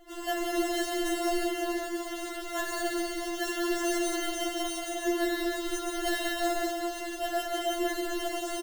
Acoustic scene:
cafe